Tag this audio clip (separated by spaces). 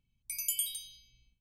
xylophone bells percussion instrument